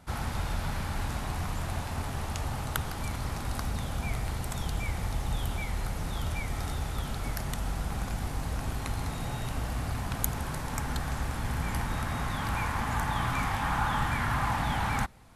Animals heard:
Black-capped Chickadee, Northern Cardinal